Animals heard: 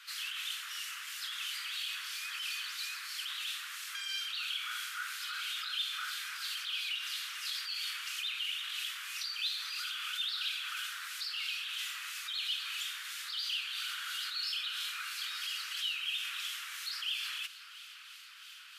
American Crow, Blue Jay, Red-eyed Vireo